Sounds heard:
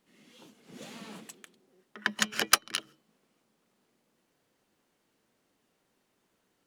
car, motor vehicle (road), vehicle